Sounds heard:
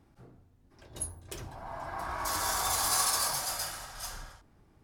sliding door, door, domestic sounds and home sounds